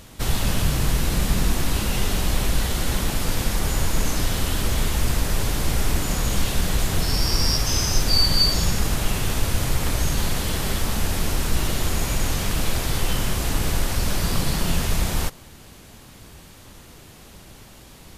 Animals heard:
Black-capped Chickadee, Black-throated Green Warbler